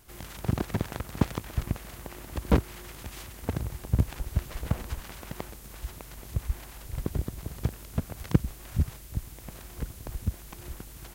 tape way 3rd
I took a magnet and attempted to erase the recording, and then crumpled the tape a lot. The end. See other ‘tape way’ sounds in this pack.
cassette, lo-fi, noise, silence, tape